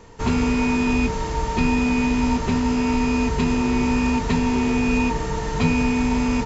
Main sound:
slide rail